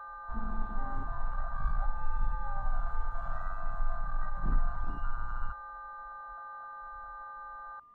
Violin player in suburban train Moscow - Petushki, OMNI mics
Street musician plays violin in a wagon of riding suburban train on Moscow-Petushki route.
Recorded with Roland R-26's internal mics.
street-musician, Moscow, wagon, field-recording, Russian, railway, suburban-train, ambience, crowd, street-music, train-ride, Russia, ride, Petushki, musician, train, violin